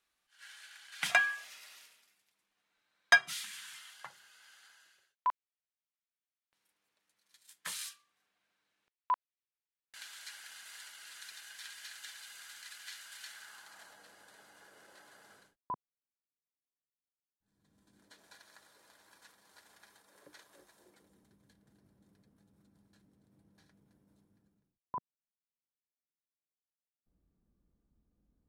Hot oil in pan
catering, stereo, pack, tap, field-recording, water, running